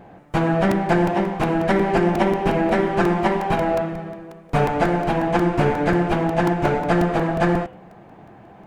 pan films=tiptoe
Some clips created for transition in a play. Originally for Peter Pan but maybe used for other plays.